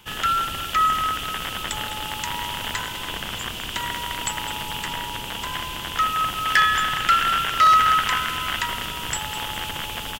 Inspired by a strange Japanese number station I heard around 2012. It gets even creepier if you lower the pitch.